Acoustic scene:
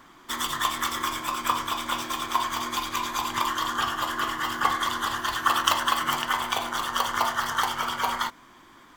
restroom